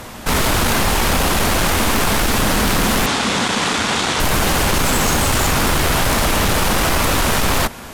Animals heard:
Blackburnian Warbler